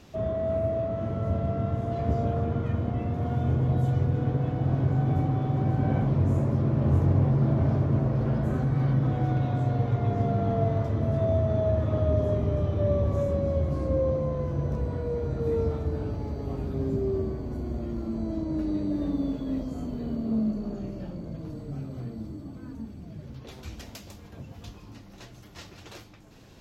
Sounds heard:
door open close